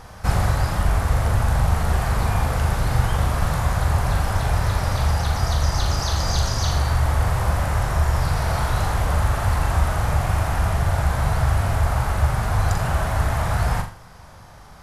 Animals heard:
American Goldfinch, Ovenbird